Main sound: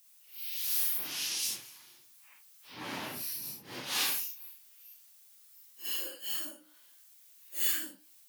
cough